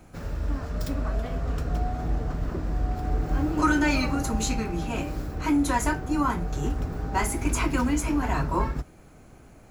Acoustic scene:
bus